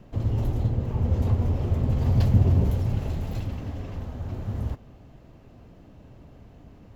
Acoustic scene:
bus